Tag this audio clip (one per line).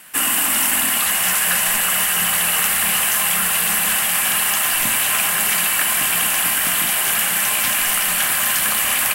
bath
bathroom
drain
faucet
sink
water